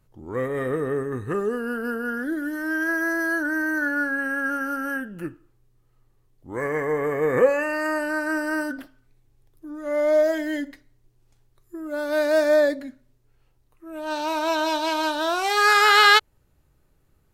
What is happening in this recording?
Deadman laying down some operatic phrases about obscure people from decades ago.
deadman, male, vocal